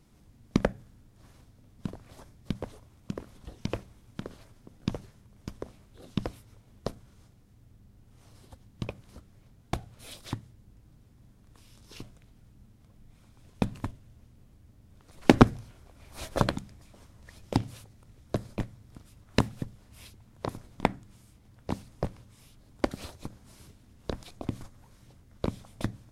sfx turnschuhe auf parkett 02
Walking on wooden floor with sport shoes
running, steps, walking